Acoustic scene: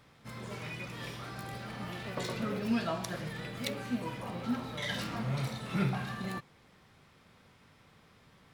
crowded indoor